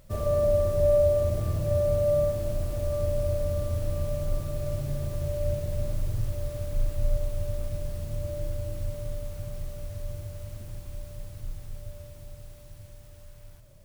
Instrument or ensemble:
grand piano